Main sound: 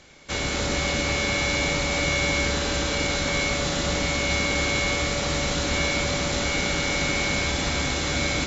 pump